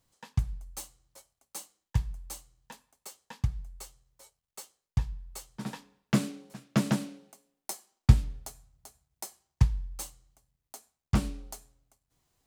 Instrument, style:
drum kit, reggae